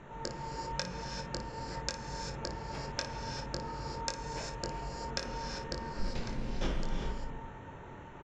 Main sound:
valve